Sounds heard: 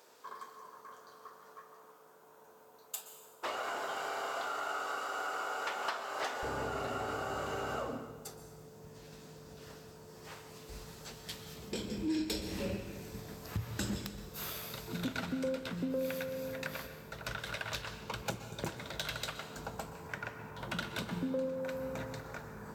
coffee machine, keyboard typing